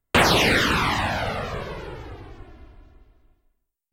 Rocket!
If you enjoyed the sound, please STAR, COMMENT, SPREAD THE WORD!🗣 It really helps!
cinematic, cutscene, film, game, missile, rocket, science-fiction, sci-fi, skyrocket, space